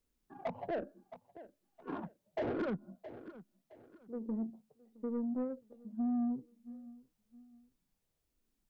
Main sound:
cough